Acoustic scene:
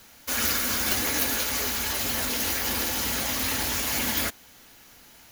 kitchen